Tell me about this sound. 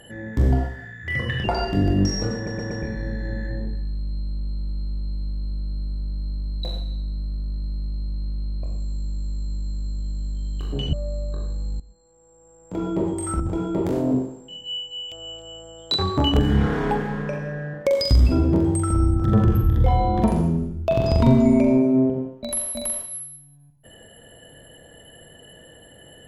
4th version of random patch 62
artificial, electronic, random